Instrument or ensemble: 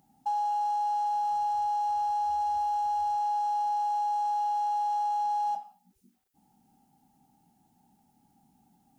renaissance organ